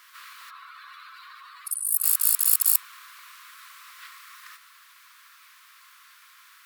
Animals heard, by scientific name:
Bicolorana bicolor